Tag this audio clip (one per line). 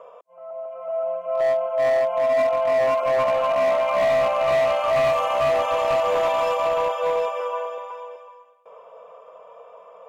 computer
computers
ditty
ident
intro
logo
log-on
music
operating
start-up
startup
system